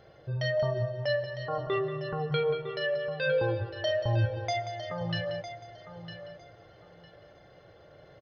A softsynth riff i created using f.l. studio 6.
140-bpm, bass, progression, phase, hard, drumloop, melody, distorted, 150-bpm, flange, distortion, beat, trance, sequence, pad, techno, synth, drum, bassline, strings